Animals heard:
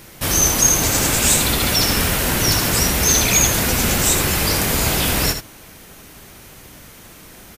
African Gray Flycatcher